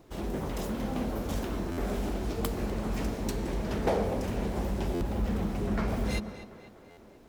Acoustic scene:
subway station